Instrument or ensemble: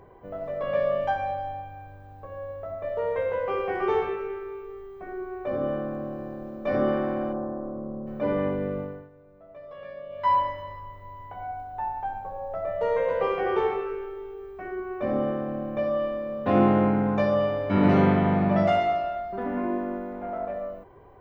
solo piano